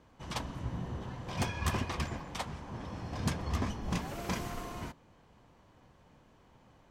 Tram02 links rechts
A 30" clip of a streetcar (tram) in Amsterdam (the Netherlands) passing by using its bell. Later in the clip voices of people passing by can be heard.
amsterdam, bell, field-recording, streetcar, tram, tramway, voices